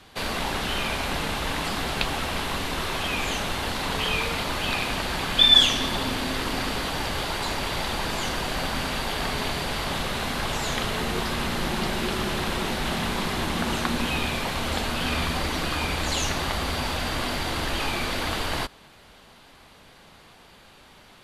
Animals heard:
Blue-gray Tanager, Brown Jay, Great Kiskadee